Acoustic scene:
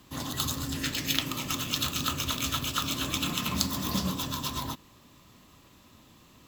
restroom